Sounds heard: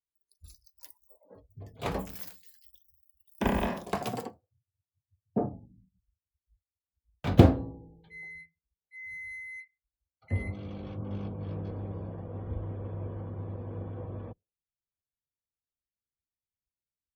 footsteps, keychain, microwave